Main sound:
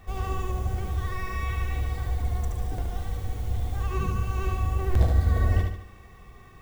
mosquito